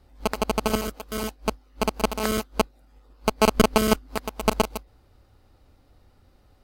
GSM Noise
My phone checking for e-mails over EDGE and irritating family members.
digital, communication, interference, speakers, noise, gsm